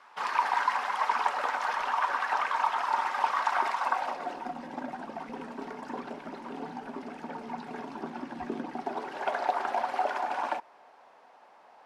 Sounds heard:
toilet flush, domestic sounds and home sounds